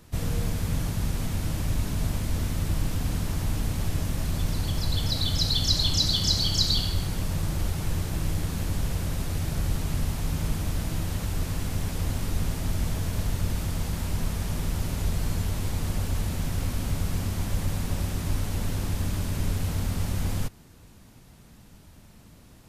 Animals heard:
Blackburnian Warbler, Mourning Dove, Ovenbird